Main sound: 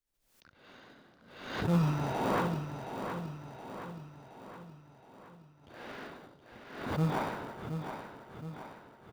sigh